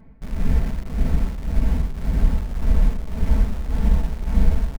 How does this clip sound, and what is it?
An ambient sound, best experienced in
a quiet environment, as the sound is
best enjoyed at a moderate volume level.
Completely manufactured or created with
Audacity with a basic noise file.
There are very slight nuances or
discrepancies with the sound; it it not
a perfect monotone track, given the
initial sample is not a tone but a white
noise sample.